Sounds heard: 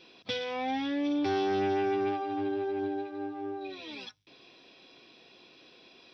guitar, plucked string instrument, musical instrument, music